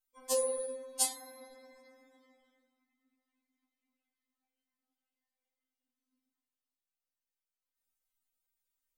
Westminster Quarters, Part 5 of 5
Plastic pen striking sequence of four rods from this set of grandfather clock chimes:
Roughly corresponds to D#4, A#4, C5, G#4 in scientific pitch notation, which is a key-shifted rendition of the fifth grouping from the Westminster Quarters:
big-ben, grandfather, westminster-chimes, westminster, music, chimes, tune, hour, clockwork, clock, time, westminster-quarters, chiming, cambridge-quarters, strike, chime, grandfather-clock